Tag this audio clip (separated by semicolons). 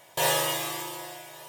1-shot; cymbal; PADsynth